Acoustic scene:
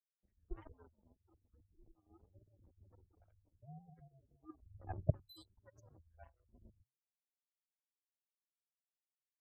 bus